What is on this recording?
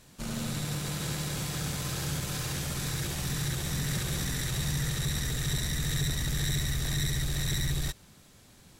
double glitch violence
Sound that was produced by cartridge-tilted gameboy advance sp and distorted by looping glitch on cheap realtek soundcard. Additional delays in puredata.
The whole variety of different noises, but in general that sounds crispy. And disturbing.
audio-violence, cartridge-tilting, game-boy, glitch, noise, puredata, wierd